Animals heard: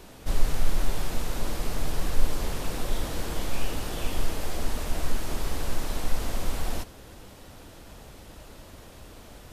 Scarlet Tanager